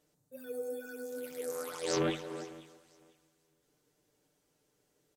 HITS & DRONES 09
broadcasting, Fx, Sound